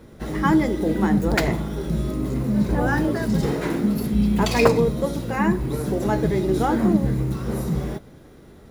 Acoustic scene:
restaurant